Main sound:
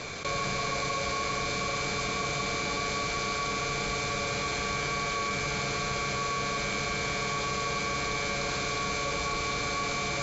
pump